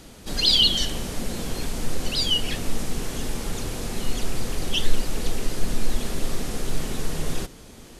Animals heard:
Hawaii Amakihi